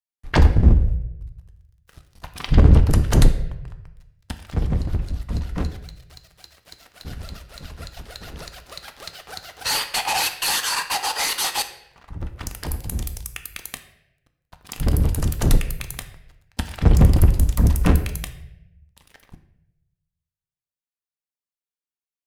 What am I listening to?
Students from Ausiàs March school, Barcelona, used MySounds from Belgian and French students to create this composition.